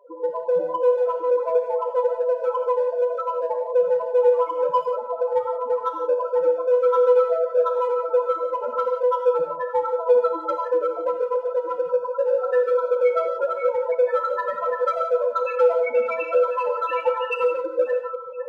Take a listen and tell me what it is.
A guitar-like synth "arpeggiated" sequence. In a wide space.
Part 1 : light.
Arpeggio, Plucked, Saturation, Space, Strings, Synth, Tape, Wide